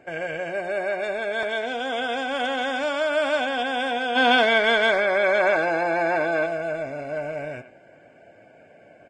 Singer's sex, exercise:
male, scales